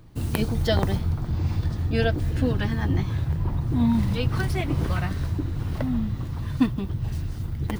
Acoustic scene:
car